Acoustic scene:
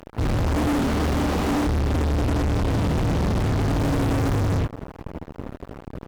bus